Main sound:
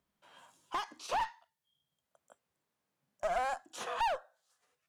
sneeze